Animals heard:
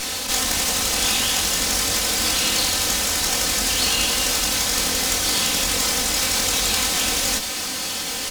Red-eyed Vireo